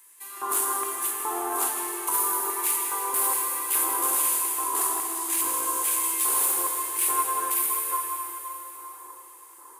August 10th 2014, Santa Marta de Portuzelo (Meadela), Portugal